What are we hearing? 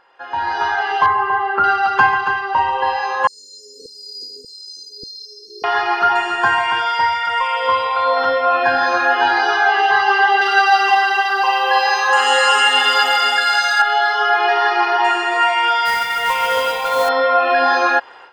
Tentacle Wedding
This one is from alien wedding i was on yesterday, lots on tentacles and hot toddy
alien, astro, cosmos, dream, edm, effect, fun, future, groovy, idm, laser, movie, music, science, sci-fi, soundtrack, space, spaceship, tension, wedding, weird